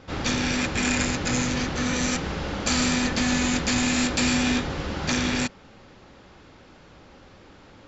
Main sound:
slide rail